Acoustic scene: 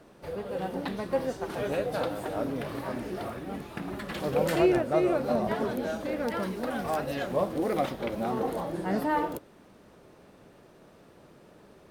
crowded indoor